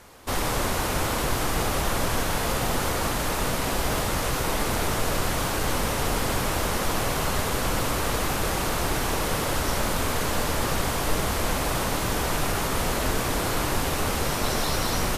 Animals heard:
MacGillivray's Warbler